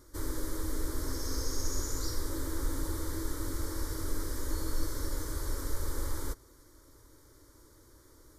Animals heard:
Black-throated Green Warbler, Northern Parula